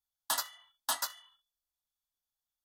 Hit on metal
You hit two metal poles together.